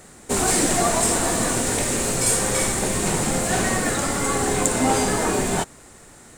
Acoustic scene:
restaurant